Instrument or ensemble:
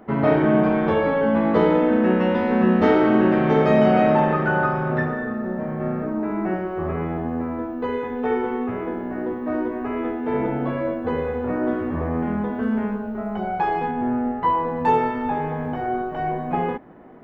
solo piano